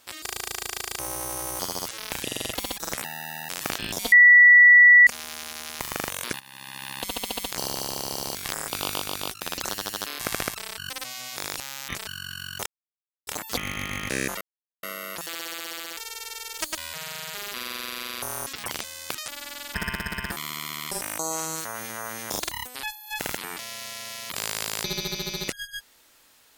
generated with surge synthesizer and a random note generator
thanks for listening to this sound, number 527300